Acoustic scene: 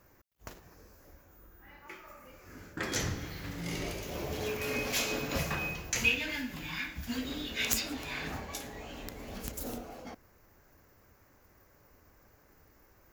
elevator